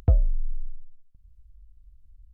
Just some hand-made analog modular kick drums
Kick, Modular, Synth, Analog, Recording